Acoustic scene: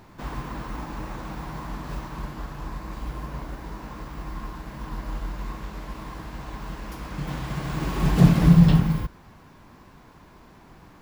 elevator